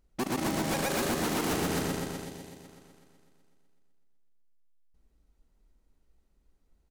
Retro Game Sounds SFX 129
shoot, sounddesign, soundeffect, freaky, sound, sfx, retrogame, weapon, sci-fi, fx, effect, gameover, electric, pickup, gun